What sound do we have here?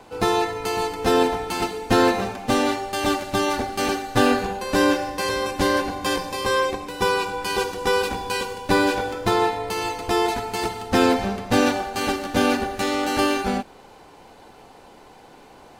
Positive tune
Positive guitar tune.
experimental, music, tune, guitar, atmospheric, acoustic